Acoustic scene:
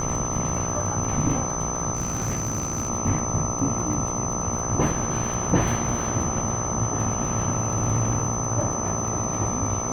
bus